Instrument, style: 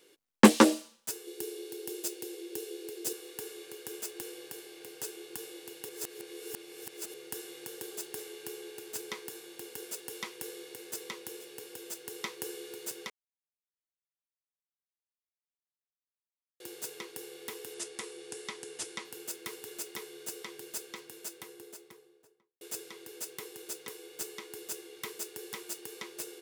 drum kit, afrocuban